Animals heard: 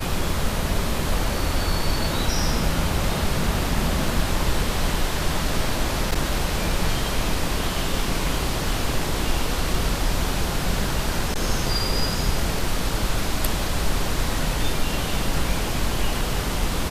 Black-throated Green Warbler